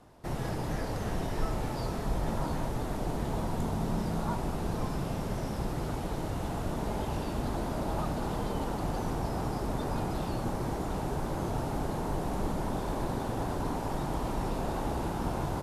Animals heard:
Mallard